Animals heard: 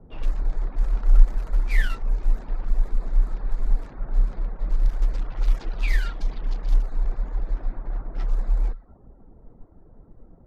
Hairy Woodpecker, Ovenbird, Veery